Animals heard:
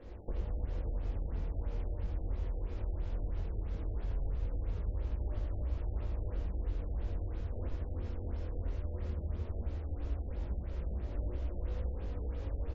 Golden-crowned Kinglet